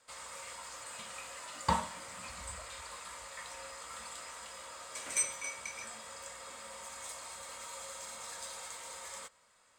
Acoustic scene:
restroom